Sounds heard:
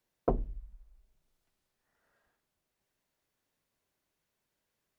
knock, door, domestic sounds and home sounds